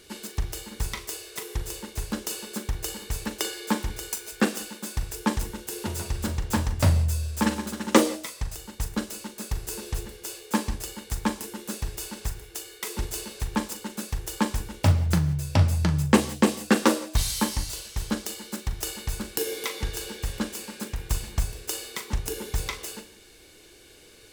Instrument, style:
drum kit, afrocuban